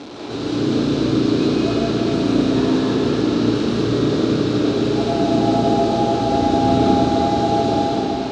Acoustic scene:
subway